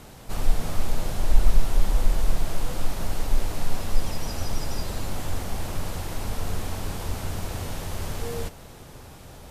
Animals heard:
Yellow-rumped Warbler